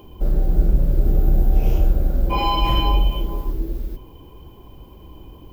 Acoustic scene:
elevator